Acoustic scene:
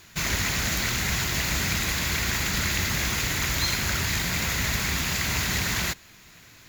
park